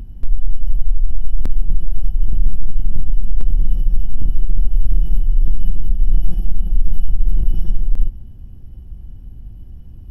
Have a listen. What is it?
Here we are again. In the machine room of Worlds largest container freighting, namely ' M/S Emma Maersk'. Ihave presented machine room Before and thought you had got enoigh of such sounds, but it seems as you never get enough! Alright then. In this clip you have come closer to the real machine room in the meaning that you don't hear the main Engine only, but also enormous diesel Engines for generating the many MWatts for generating electrical colour, Engines for the tap water and many other needs. You can't spend many minutes in Emma's gigantic machine room, you'll get tinnitus